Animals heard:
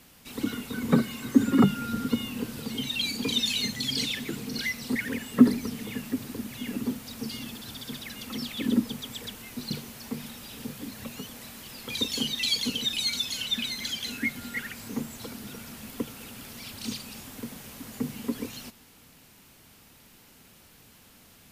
Common Bulbul, Red-fronted Barbet, White-headed Buffalo-Weaver